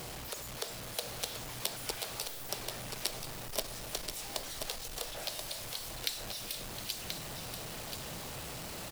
pigeon footsteps on parquet floor
Footsteps of a pigeon walking on a parquet floor.
Recording device: Pixel 4 XL
footsteps, walking, step, steps, hardwood, bird, walk, parquet, noise, floor, wood, feet, pigeon